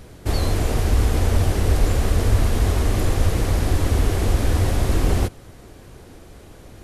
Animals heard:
Eastern Wood-Pewee